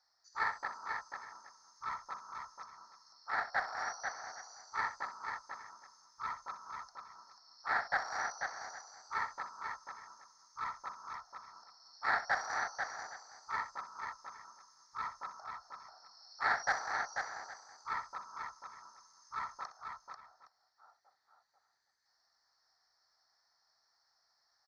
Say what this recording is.
preseknal shepot
A synthesized rhythmic whisper. Equipment used: E-Mu Ultraproteus.
breath, electronic, loop, whisper